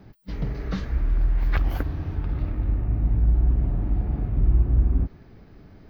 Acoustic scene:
car